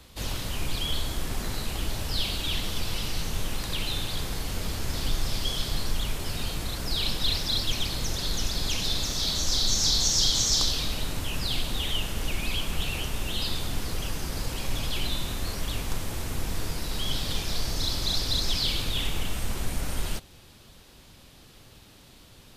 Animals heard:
Mourning Warbler, Ovenbird, Red-eyed Vireo, Scarlet Tanager